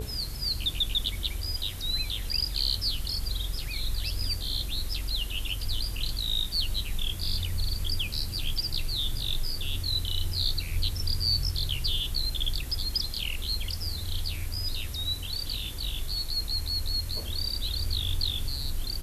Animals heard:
Eurasian Skylark, Hawaii Elepaio